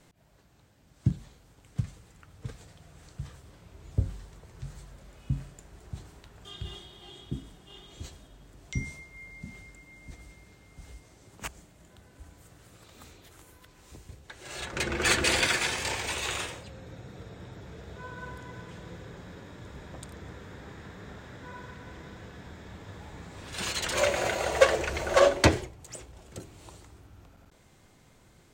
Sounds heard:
footsteps, phone ringing, window open close